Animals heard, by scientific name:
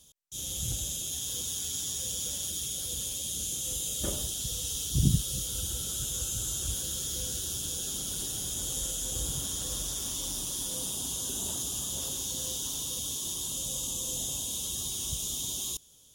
Cicada barbara